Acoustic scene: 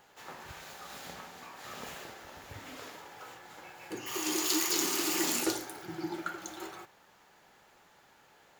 restroom